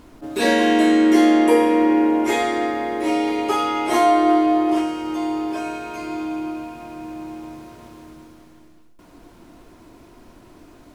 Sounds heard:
harp, musical instrument, music